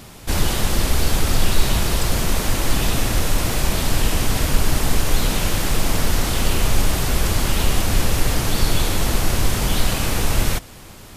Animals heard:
Red-eyed Vireo